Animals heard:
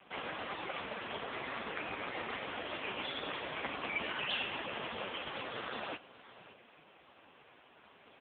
Red-eyed Vireo, Rose-breasted Grosbeak, Veery, Wood Thrush, Yellow-rumped Warbler